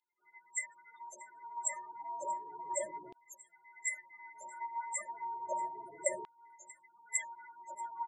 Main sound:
valve